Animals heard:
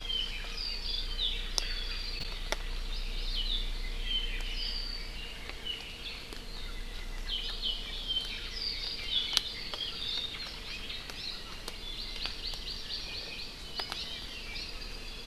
Apapane, Hawaii Amakihi